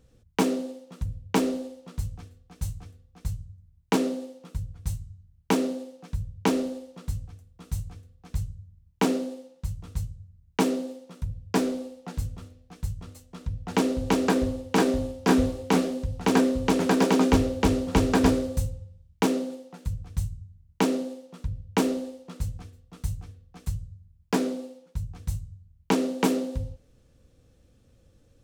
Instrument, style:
drum kit, hiphop